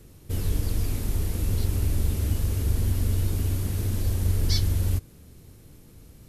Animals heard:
Hawaii Amakihi